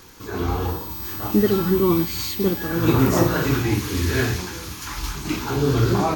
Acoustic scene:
restaurant